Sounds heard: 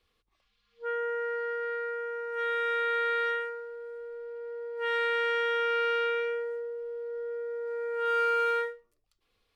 wind instrument and woodwind instrument, musical instrument, music